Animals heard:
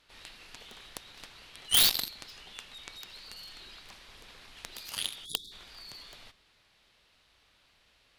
Iiwi